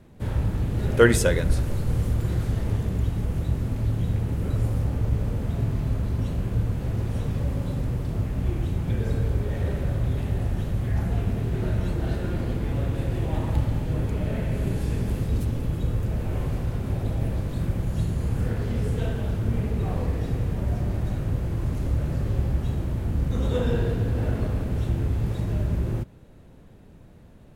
FL-Miami-Westin-Conference-Hallway-Room-tone
FL Miami Westin conference hallway room tone. Zoom H4n
Conference, FL, Hallway, Miami, Room-tone, Westin